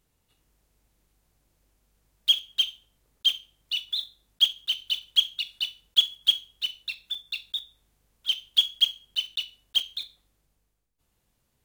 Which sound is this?
Sound of sparrows with bird call (decoy). Sound recorded with a ZOOM H4N Pro.
Son de moineaux d’eau fait avec un appeau. Son enregistré avec un ZOOM H4N Pro.
birds, appeau, sparrow, decoy, cri, animals, bird, moineau, birdsong, animal, calling, bird-call, oiseau, nature, call